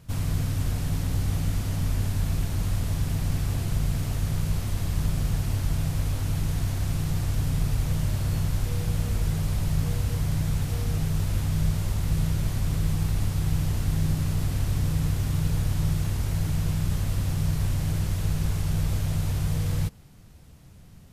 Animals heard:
Black-throated Green Warbler, Mourning Dove